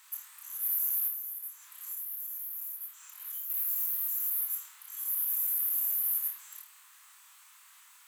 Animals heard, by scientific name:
Myopsalta mackinlayi